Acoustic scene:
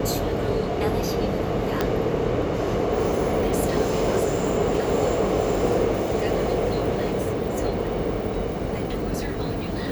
subway